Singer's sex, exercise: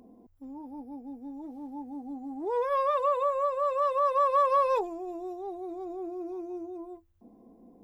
male, long tones